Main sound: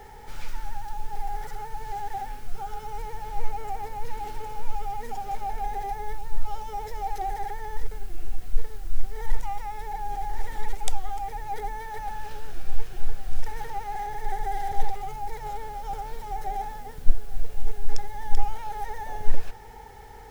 mosquito